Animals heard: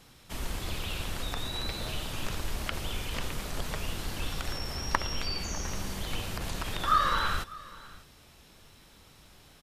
American Crow, Black-throated Green Warbler, Eastern Wood pewee, Red-eyed Vireo